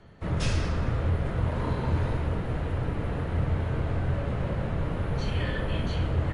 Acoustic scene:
elevator